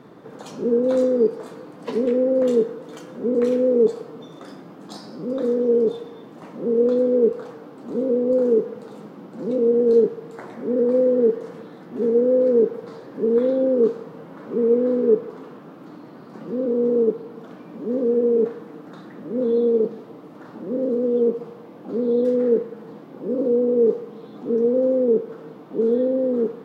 this cooing pigeon was recorded quite close, with Senn MKH60+MKH30 into FR2LE